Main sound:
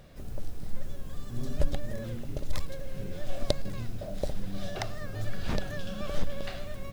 mosquito